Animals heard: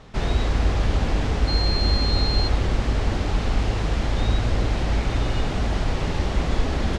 Eastern Wood-Pewee, Wood Thrush